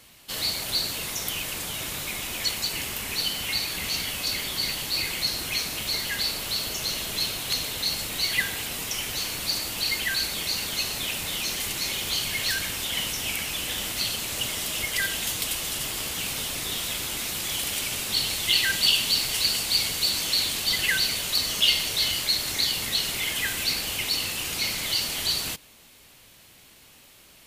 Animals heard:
Black-tailed Oriole, Gray Apalis